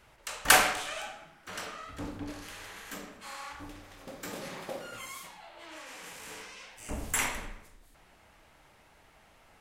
WOOD DOOR 3
slam, door, shut